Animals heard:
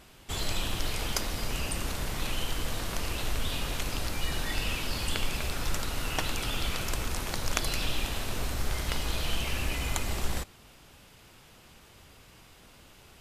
American Crow, American Robin, Red-eyed Vireo, Wood Thrush